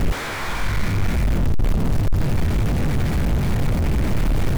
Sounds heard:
clapping, hands